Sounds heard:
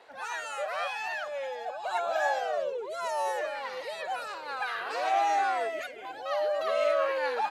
cheering, human group actions